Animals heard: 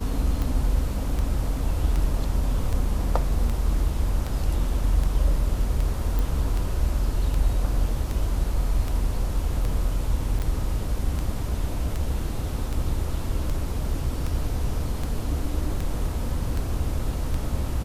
Black-throated Green Warbler